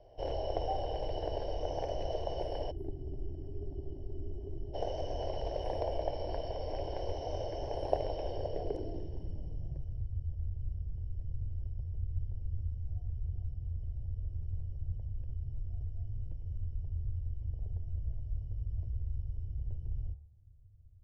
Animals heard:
White-eared Ground-Sparrow